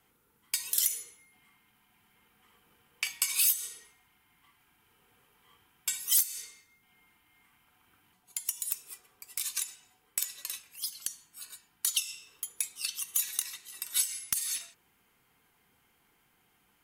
Sword slides
Made with a table knife and a dagger